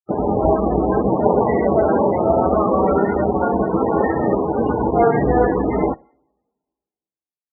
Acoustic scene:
crowded indoor